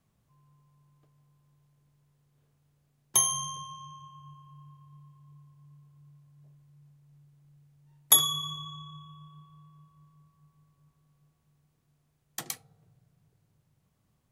Half-assed multisampling of highly damaged toy piano in my grandmother's attic. One strike of each key, then some random hits and glissandos. Recorded with a Sony PCM-D50
broken, glissando, instrument, notes, out-of-tune, piano, toy